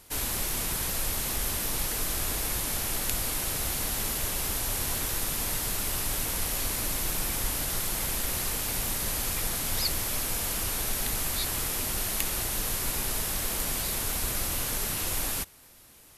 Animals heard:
Hawaii Amakihi